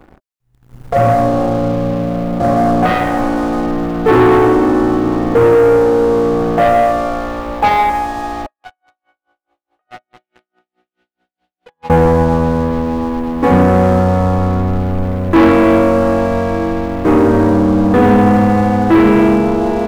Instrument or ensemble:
solo piano